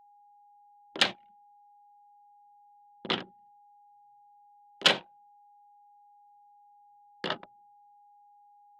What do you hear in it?
Julian's Door - turn doorknob without latch
Turning my doorknob without engaging the latch